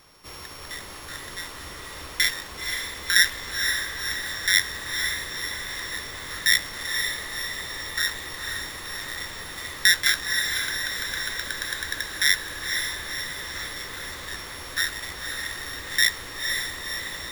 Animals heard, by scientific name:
Boana bischoffi